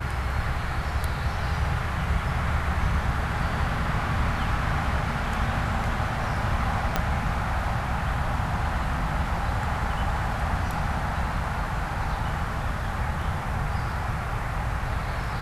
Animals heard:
Common Yellowthroat, Gray Catbird